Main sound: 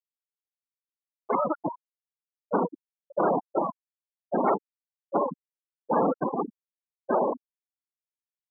cough